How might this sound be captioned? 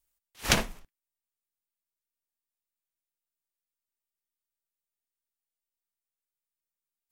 Spotlight clear
movie-feature, searchlight, Scheinwerfer, floodlight